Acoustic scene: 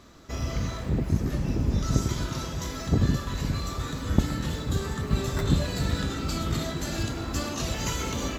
street